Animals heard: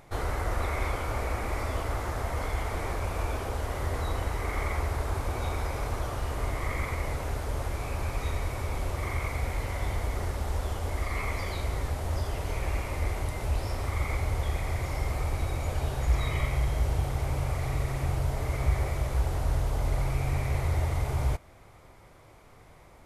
unidentified bird